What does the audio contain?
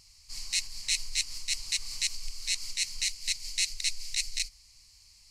One loud lone cicada nearby, chorus of cicadas in the background. Recorded in 2011 in Italy using Zoom H4N with built-in mics.